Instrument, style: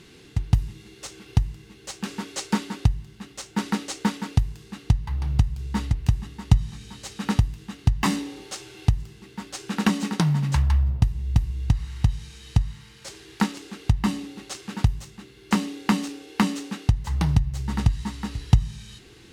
drum kit, jazz